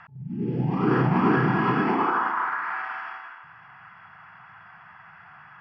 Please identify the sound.
Industrial Wobble
Cut from dubstep song and heavily processed and equalised